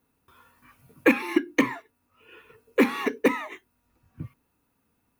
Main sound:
throat clearing